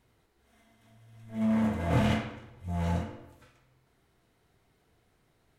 Queneau Grince Chaise Table 03
frottement grincement d'une chaise sur le sol
chair, classroom, desk, drag, dragging, table